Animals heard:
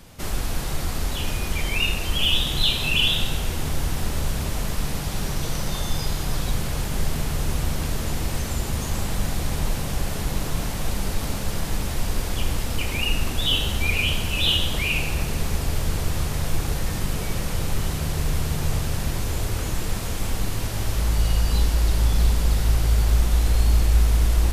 Black-throated Green Warbler, Blackburnian Warbler, Eastern Wood pewee, Hermit Thrush, Scarlet Tanager